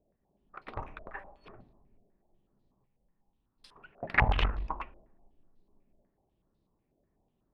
Doors, glass door, frame door, open, close, reverb, door creaking
creak, door, frame, glass, squeak, wood, wooden